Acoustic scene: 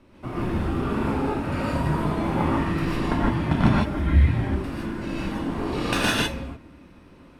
restaurant